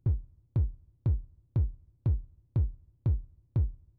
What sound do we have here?
Kick house loop 120bpm-03
loop, 120bpm, kick